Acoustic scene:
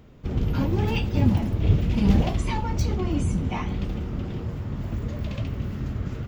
bus